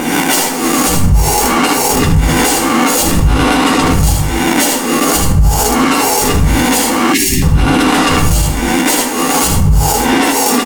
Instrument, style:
drum kit, funk